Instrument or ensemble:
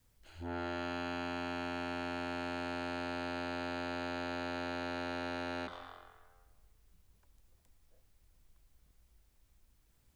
accordion